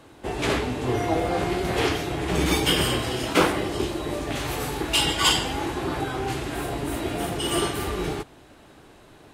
cheap restaurants in japan
ambience, city, field-recording, noise